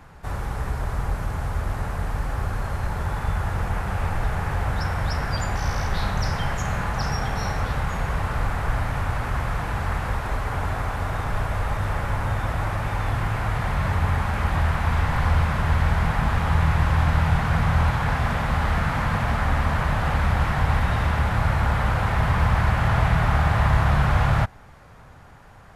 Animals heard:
Song Sparrow